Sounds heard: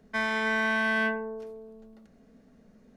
bowed string instrument, musical instrument, music